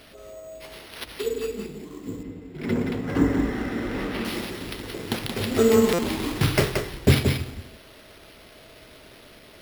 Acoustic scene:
elevator